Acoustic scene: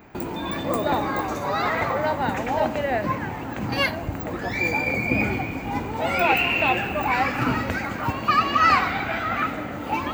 residential area